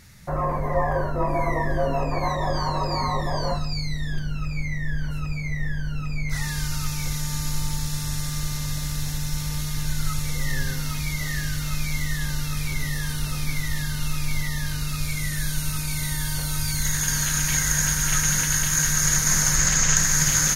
130213 INS Poblenou curiosity a mart
13-02-13 INS Poblenou
The facts line of our ficiton is:
Mars Curisosity moves quietly through the space
Sounds about the communication between Mars Curisosity and the Earth
Entry into Mars atmosphere
Silence: tension moment
Parachute opens
Alarm sound indicating the activity of the motor.
Deceleration motor sounds
Mars Curiosity lands in Mars
Loss of communication with Earth, technical problems with the keyboard
Recovery of communication and general celebration.
Alarm sound indicating robotic movement.
Use of the laser to take samples of the Martian surface.
curiosity, KiiCS, mars, mart, MTG, NASA, Phonos